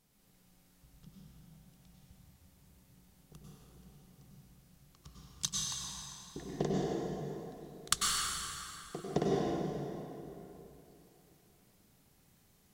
Unloading Magazine
Unloading the magazine for a Smith and Wesson 9MM
Ammo, gun, pistol, Smith-Wesson, Unloading